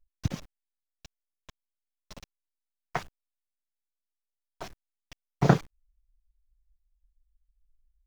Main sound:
cough